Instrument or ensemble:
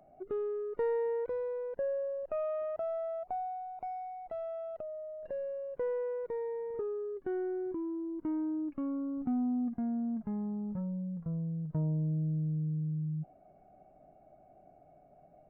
electric guitar